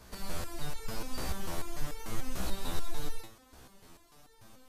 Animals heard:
Winter Wren